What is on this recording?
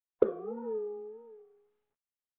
Bowl With Water 3
A stereo recording of a stainless steel bowl that has some water inside it struck by hand. Rode Nt 4 > FEL battery pre amp > Zoom H2 line in.
boing, bowl, metallic, oscillation, percussion, stainless-steel, stereo, water, xy